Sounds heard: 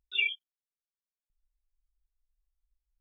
bird, wild animals, animal